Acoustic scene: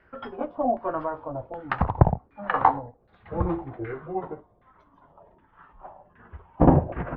kitchen